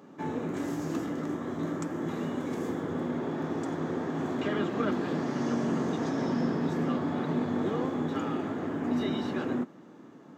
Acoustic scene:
car